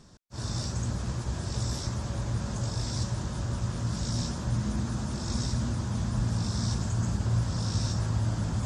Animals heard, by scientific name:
Neotibicen robinsonianus